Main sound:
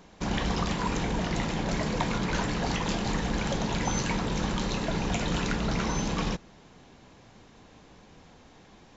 pump